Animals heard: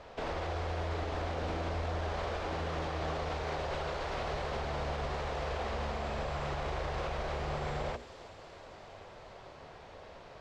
Cedar Waxwing